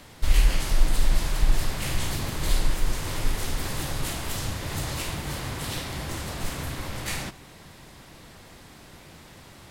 My field recording of the rain at my house in Bangkok, Thailand, but then the rain began to stop. You can are also hear some building construction sound slightly in the background.
Recorded with Zoom H1.
bangkok, construction, rain, raining